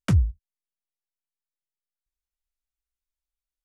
KD Trance 01
A layered and processed kick drum I made, suitable for trance or techno.